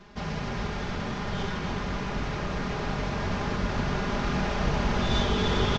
Bangalore, India, Sadashiva Nagar, 2014.01.19
Field recording made on the 19th of January 2014 at a crossroad in Sadashiva Nagar Bangalore, India).
I was not parallel to the road, hence the vehicles don't go straight from one side to the other side, the sound is more dense than with a right-left/leftright movement.
There is one bird singing sometimes.
Recorded with a Zoom H4.
field-recording, india, street, ambience, cars, horn, city, bird, noises, motorcycles, traffic, honking, crossroad, bangalore